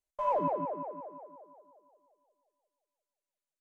space bloop
An echoing abstract bloop. An attempt at making an "Astroboy"-style effect.
echo, bloop